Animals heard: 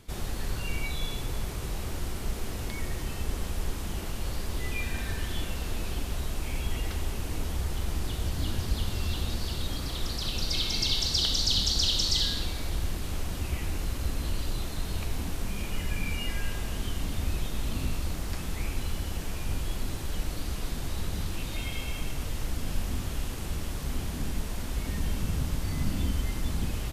Eastern Wood pewee, Hermit Thrush, Ovenbird, Veery, Wood Thrush, Yellow-rumped Warbler